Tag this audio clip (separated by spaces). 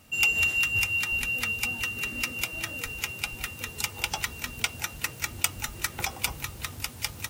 carriage chimes clock